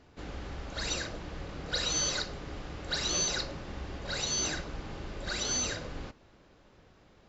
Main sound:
slide rail